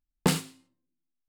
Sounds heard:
snare drum, drum, percussion, musical instrument, music